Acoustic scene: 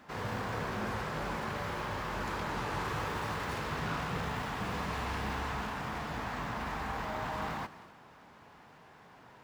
elevator